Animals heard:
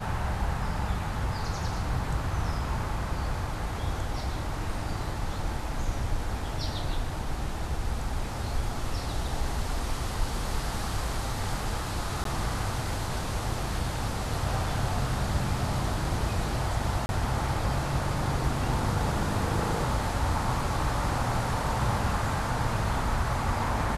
American Goldfinch, Gray Catbird